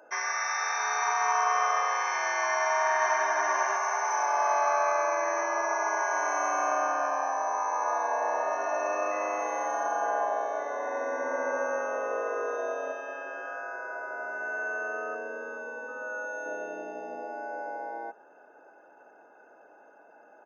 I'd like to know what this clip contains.
scream conv plst spear1
high, chimes, processed, ligeti, pitched, fx